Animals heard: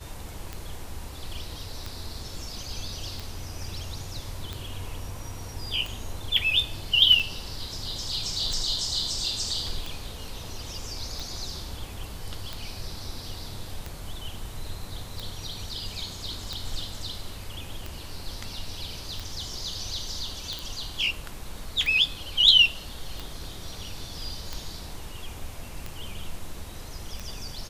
Black-throated Green Warbler, Chestnut-sided Warbler, Eastern Wood pewee, Mourning Warbler, Ovenbird, Red-eyed Vireo, Scarlet Tanager